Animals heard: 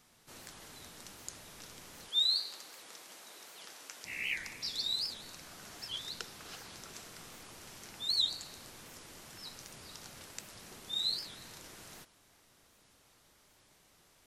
Apapane, Hawaii Akepa, Iiwi, Omao